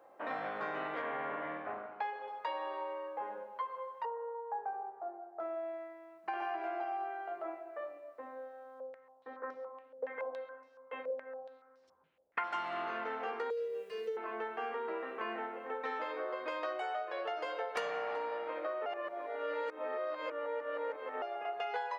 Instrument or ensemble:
solo piano